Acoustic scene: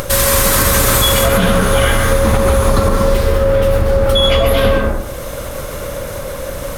bus